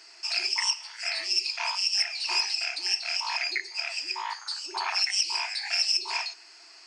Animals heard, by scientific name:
Boana raniceps, Dendropsophus minutus, Leptodactylus labyrinthicus, Phyllomedusa sauvagii, Pithecopus azureus, Scinax fuscovarius